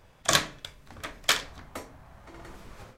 door opening 1
Lift Door opening spoken voice
Door, Lift, opening